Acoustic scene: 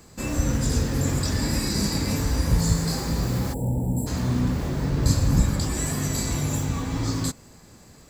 street